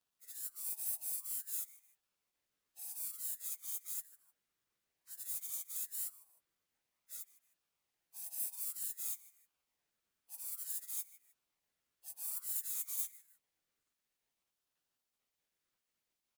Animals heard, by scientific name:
Bicolorana bicolor